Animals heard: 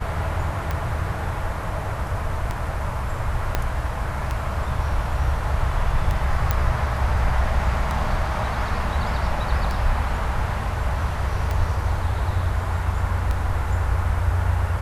Common Yellowthroat